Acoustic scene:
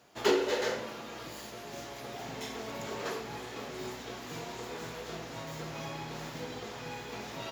cafe